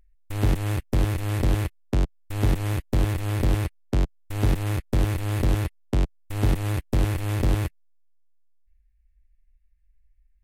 Electro Síncopa media
Ritmo métrica binaria de 4 pulsos y 4 compases. El sonido agudo marca la síncopa.
Síncopa --> 3
Binary metric rhythm of 4 pulses and 4 compasses. The high sound marks the syncopation.
Syncope --> 3